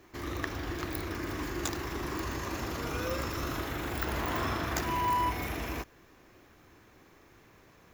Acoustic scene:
street